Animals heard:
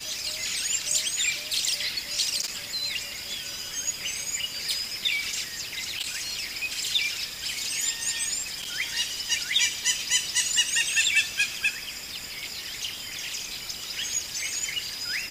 Hamerkop, Red-cheeked Cordonbleu